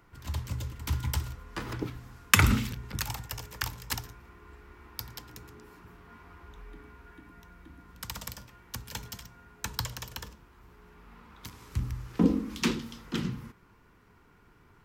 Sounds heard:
keyboard typing, window open close